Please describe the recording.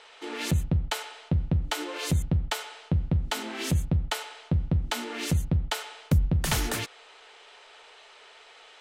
Short Hip-Hop Song
Great for ads, transitions, intros, or logos! Enjoy!
Made in GarageBand
Ad, Chill, Commercial, Hip-Hop, Intro, Logo, Pop, Rap